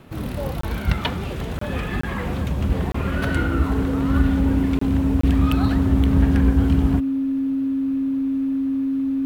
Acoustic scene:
park